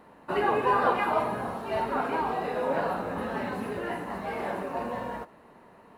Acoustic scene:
cafe